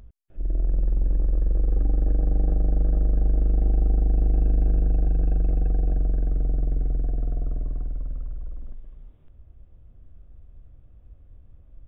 Monster Long Rumble 3
A long monster rumble.
fantasy, monster, long, rumble, creature